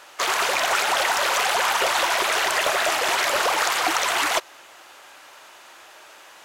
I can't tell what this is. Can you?
A loopable stereo field-recording of a mountain stream, no birds or other sounds. Rode NT-4 > FEL battery pre-amp > Zoom H2 line in.